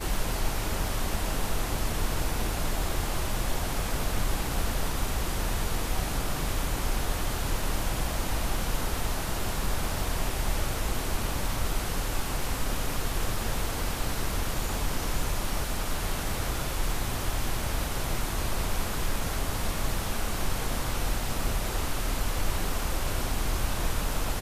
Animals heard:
Brown Creeper